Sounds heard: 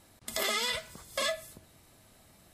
fart